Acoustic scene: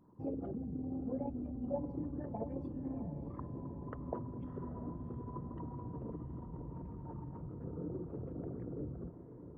subway